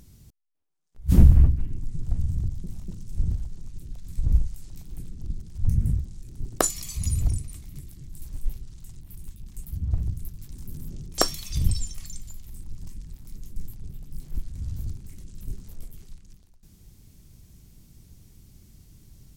Burning(improved)
burning, glass, car, fire